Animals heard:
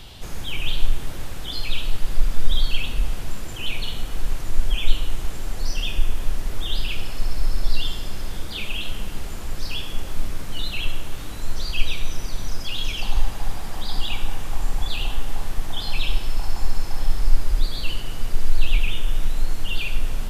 Black-throated Green Warbler, Blackburnian Warbler, Dark-eyed Junco, Eastern Wood pewee, Ovenbird, Pine Warbler, Red-eyed Vireo, Yellow-bellied Sapsucker